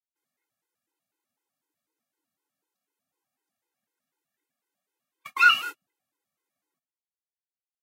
A stereo field-recording of male and female Tawny owls (Strix aluco) hooting and screeching. Recorded at subzero temperature during the spring 2010. Zoom H2 front on-board mics.